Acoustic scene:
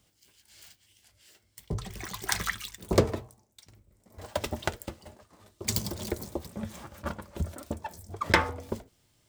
kitchen